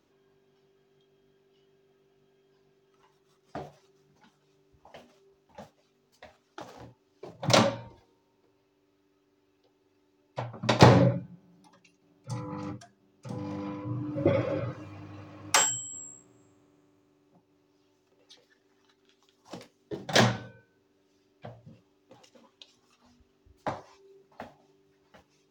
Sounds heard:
footsteps, microwave